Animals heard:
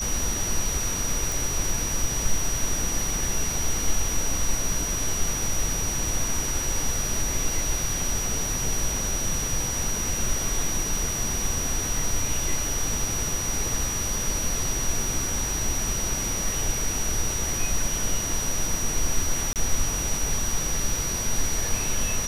Swainson's Thrush